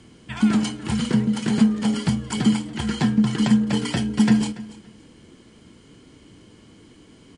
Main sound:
fire